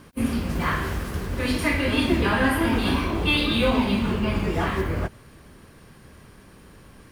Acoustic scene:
subway station